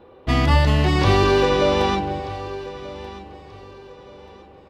Level win
When you complete the level.
The sound is created with Reason 4.0 and m-audio midi controller, recorded with Reason 4.0. It is made in 16 dec. 2014 in Estonia.
victory, game